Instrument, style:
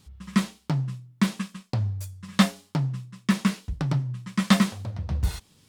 drum kit, rock